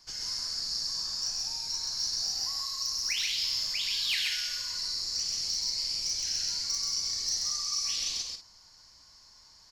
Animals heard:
Dusky-capped Greenlet, Hauxwell's Thrush, Mealy Parrot, Purple-throated Fruitcrow, Screaming Piha